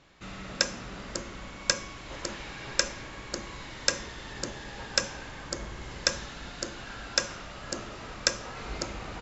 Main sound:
valve